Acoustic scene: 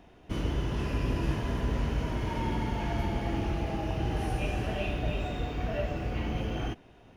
subway station